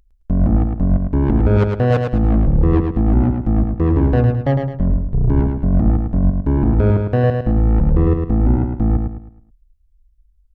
bass made with synthesyser